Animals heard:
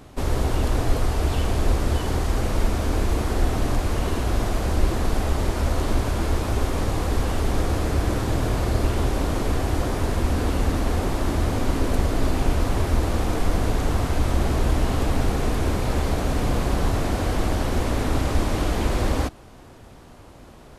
unidentified bird